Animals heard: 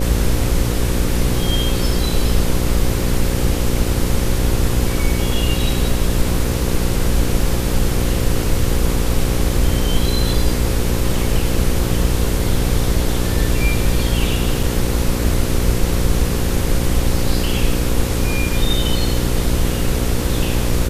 Hermit Thrush, Ovenbird, Red-eyed Vireo